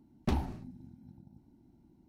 electro fire2
Video game sounds
games, sounds, game